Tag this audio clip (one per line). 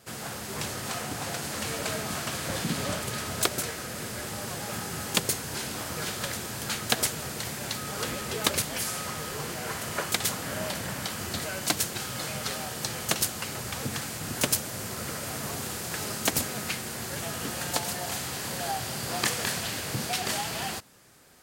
BELLS
CONSTRUCTION
FACTORY
HAMMER
HOUSES
INSIDE
INSIDE-FACTORY
MOBILE-HOMES
MODULAR
PREFAB
SAW
WORKERS